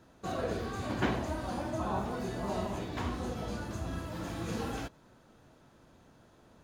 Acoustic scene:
crowded indoor